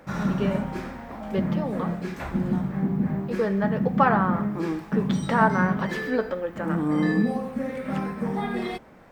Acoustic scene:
cafe